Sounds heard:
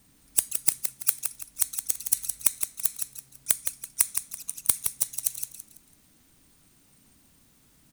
scissors, domestic sounds and home sounds